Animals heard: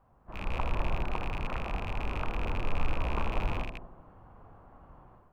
Eastern Wood pewee, Red-eyed Vireo